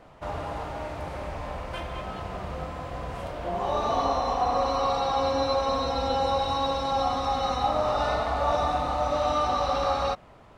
2014/11/24 - Cairo, Egypt
Ibn Tulun mosque. 5pm. Muezzin calls from mosques all over, in the Islamic Cairo.
Recorded from the minaret of Ibn Tulun mosque.
Beginning missing.
ORTF Couple with windscreen
Cairo, Call, Egypt, Islam, Islamic-Cairo, Mosque, Muezzin